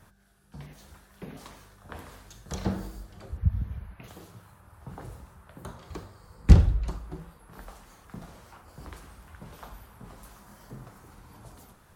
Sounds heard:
door open close, footsteps